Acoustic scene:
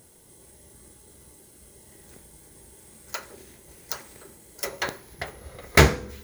kitchen